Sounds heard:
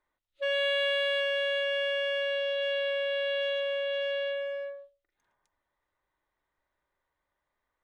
wind instrument and woodwind instrument, musical instrument, music